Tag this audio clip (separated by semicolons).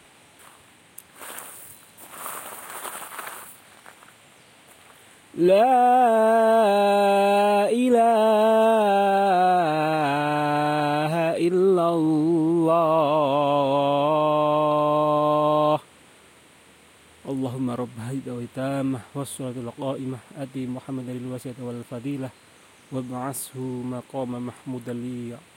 footstep; forest; adhan